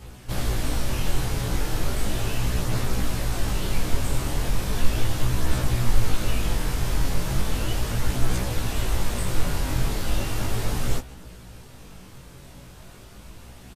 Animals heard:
Red-eyed Vireo